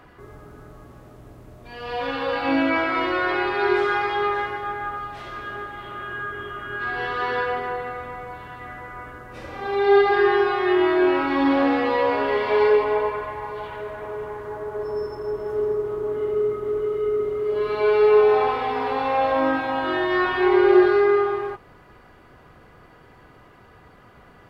baker hall feedback experiment sample
At CMU, there is a building with a really long hallway that has amazing acoustics. In this experiment, I set up a feedback loop. On one end of the hallway, there is a microphone connected to a laptop. On the other end, there is a speaker connected to another laptop. The two laptops are connected via Skype calling. I play with my speaker's built in EQ, and play my violin to stimulate the resonant frequencies of the hall.
A better set up would be to use better equipment directly connected to each other, and have a stand-alone EQ to independently control what resonant frequencies are playing.
experimental, feedback, reverb, violin